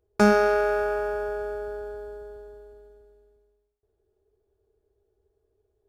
Sampling of my electro acoustic guitar Sherwood SH887 three octaves and five velocity levels
acoustic, guitar, multisample